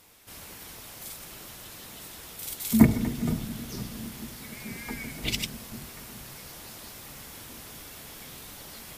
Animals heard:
Common Bulbul, White-bellied Go-away-bird